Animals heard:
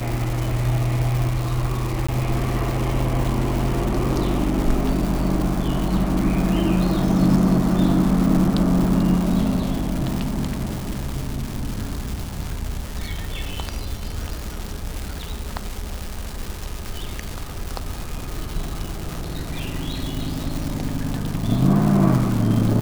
Black-throated Green Warbler, Blue-headed Vireo, Hermit Thrush, Swainson's Thrush